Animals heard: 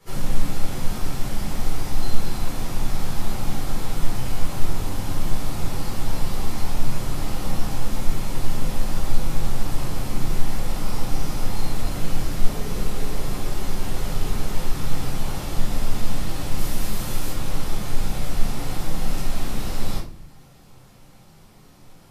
Black-throated Green Warbler, Ovenbird, Pileated Woodpecker